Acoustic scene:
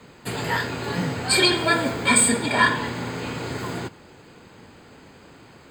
subway